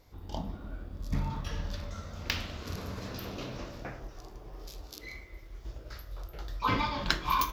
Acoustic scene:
elevator